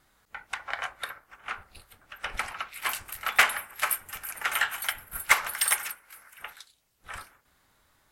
G7 opening door with keys
unlocking a door with keys
entrance, door, unlocking